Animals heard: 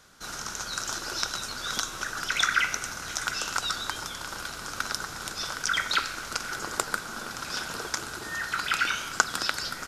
Apapane, Iiwi, Omao